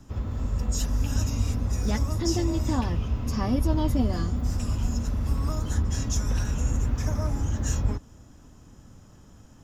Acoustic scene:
car